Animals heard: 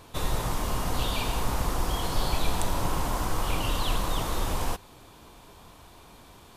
Blue-headed Vireo, Red-eyed Vireo